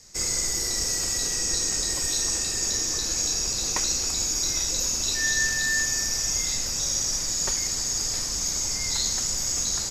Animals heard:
Rufous-fronted Antthrush, Spot-winged Antshrike